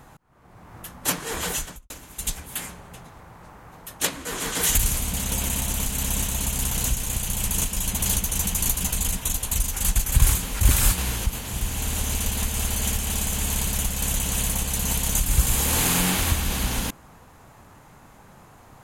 1970 VW Bug Engine Starting Sputtering 01
Using a Zoom H2n to record the sound of my 1970 VW Beetle as I started it.
motor, Bug, starter, old, Beetle, engine